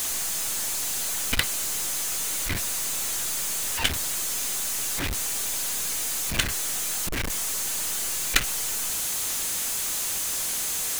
Plastic CD case opening and closing
This is merely the sound of a CD case opening and closing (if anyone is interested, it was the CD for the ending theme of the Cross Ange anime, sung by Eri Kitamura, though that doesn't change the sound...)
This kind of snapping sound can also be used for little things opening and closing. I used this sound for a medicine cabinet sound at one point.